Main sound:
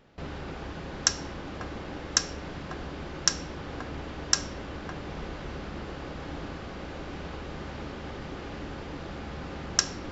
valve